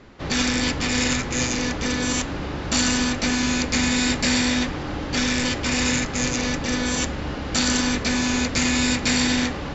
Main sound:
slide rail